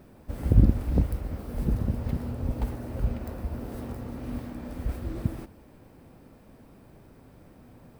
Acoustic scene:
residential area